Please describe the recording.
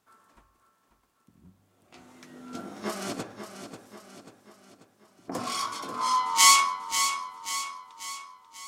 creaking dishwasher 3
My dishwasher's door is really creaking... Sounded very interesting to me.
Creak, squeak, Creaking